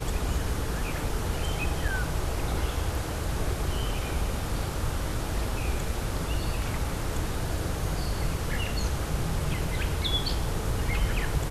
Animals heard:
Gray Catbird